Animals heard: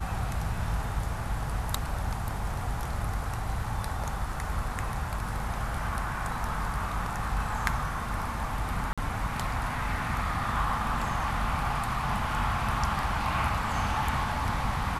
Tufted Titmouse